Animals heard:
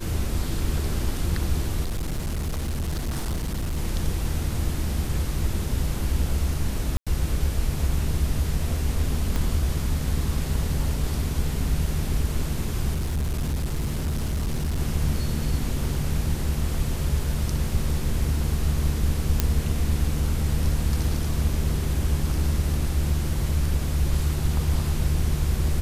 Black-throated Green Warbler